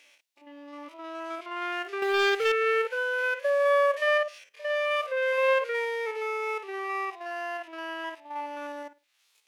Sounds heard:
wind instrument and woodwind instrument, musical instrument, music